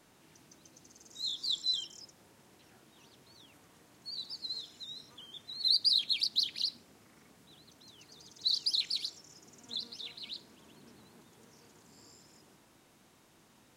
20110320 crested.lark
close call of Crested Lark (Galerida cristata) with insects in background. Recorded at the Donana marshes, S Spain. Shure WL183, Fel BMA2 preamp, PCM M10 recorder
birds, field-recording, spring, crested-lark, south-spain, donana, marshes